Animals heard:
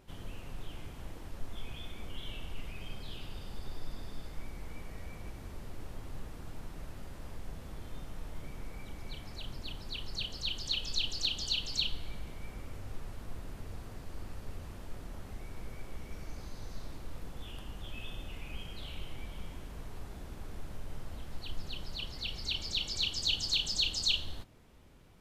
American Robin, Chestnut-sided Warbler, Ovenbird, Pine Warbler, Scarlet Tanager, Tufted Titmouse